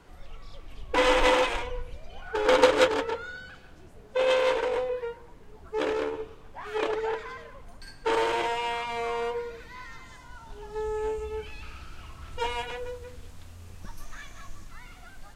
Metal creaking
This was recorded with an H6 Zoom recorder in Zita Park. I used an old sort of merry go round to make this as I thought it could be used for something old opening like a door.